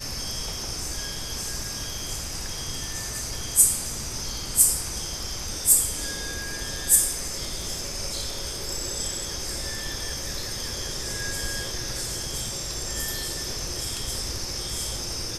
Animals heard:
Cinereous Tinamou, Little Tinamou